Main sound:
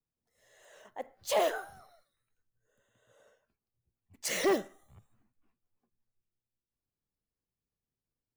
sneeze